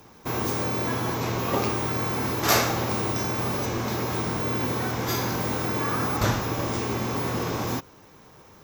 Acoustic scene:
cafe